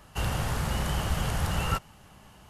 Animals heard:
Canada Goose